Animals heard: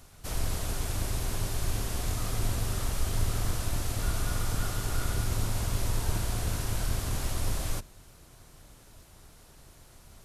American Crow